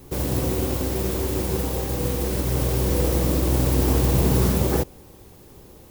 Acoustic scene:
elevator